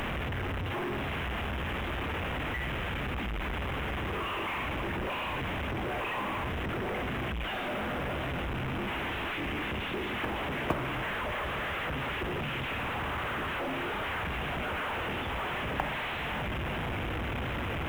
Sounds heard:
cutlery dishes